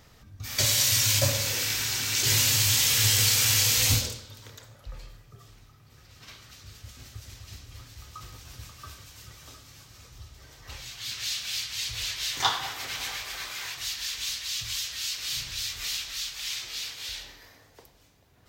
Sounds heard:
running water